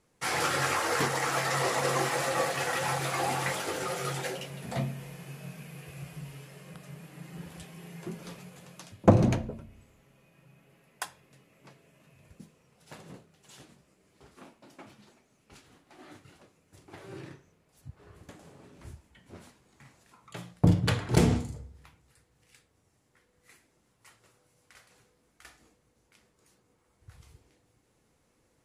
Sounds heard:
door open close, footsteps, light switch, toilet flushing